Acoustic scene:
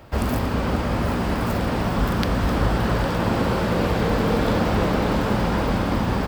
residential area